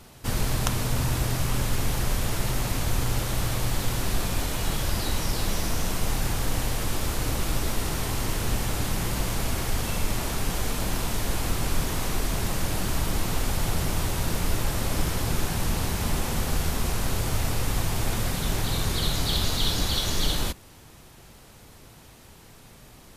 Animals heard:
Black-throated Blue Warbler, Hermit Thrush, Ovenbird